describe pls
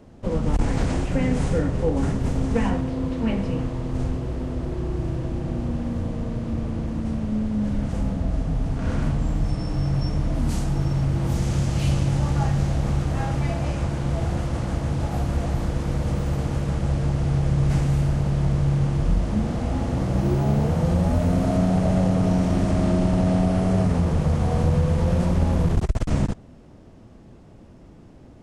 One of a series of recordings made on a bus in florida. Various settings of high and lowpass filter, mic position, and gain setting on my Olympus DS-40. Converted, edited, with Wavosaur. Some files were clipped and repaired with relife VST. Some were not.